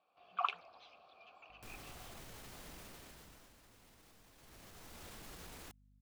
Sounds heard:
water, splash and splatter, liquid